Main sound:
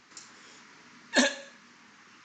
throat clearing